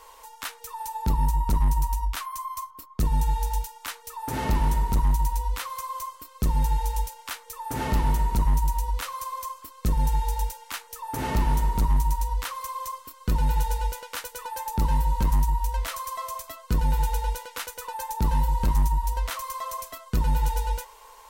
I am a gansta
bass-boost, beat, gansta, hip-hop, instrumental, loop, old-school, punch, sub-bass